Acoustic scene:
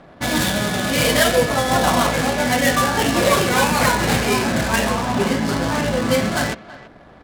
cafe